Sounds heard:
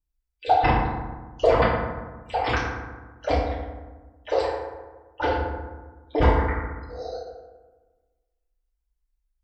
liquid